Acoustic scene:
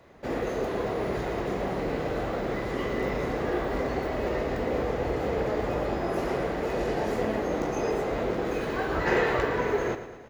restaurant